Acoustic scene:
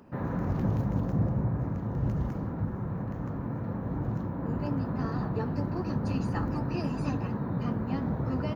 car